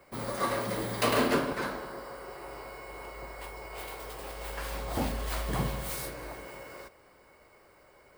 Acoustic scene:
elevator